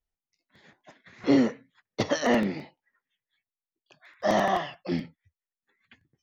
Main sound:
throat clearing